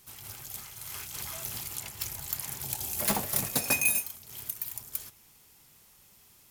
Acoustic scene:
kitchen